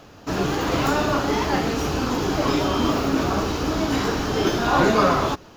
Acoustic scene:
restaurant